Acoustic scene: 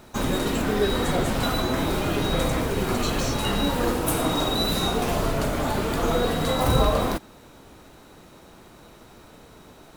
subway station